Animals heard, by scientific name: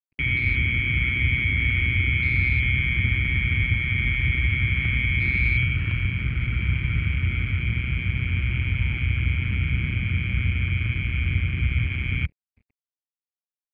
Gryllotalpa orientalis